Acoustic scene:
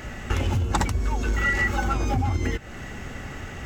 car